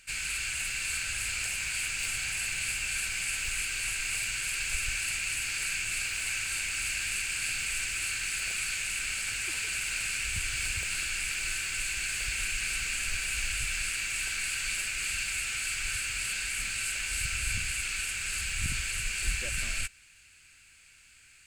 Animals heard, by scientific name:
Psaltoda moerens